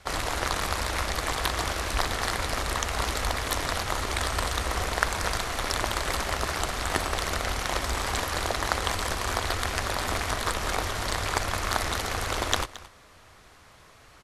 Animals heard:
unidentified bird